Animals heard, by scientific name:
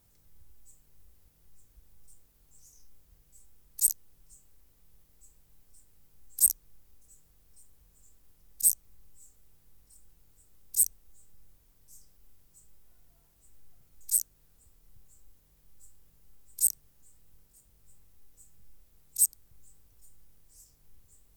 Eupholidoptera garganica